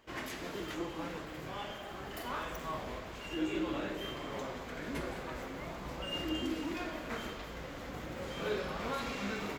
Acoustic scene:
subway station